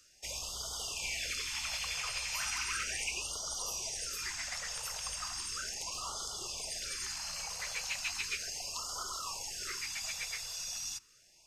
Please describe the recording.
I figured I'd pop it up here for all to enjoy.